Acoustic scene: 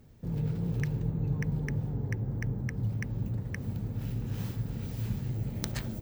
car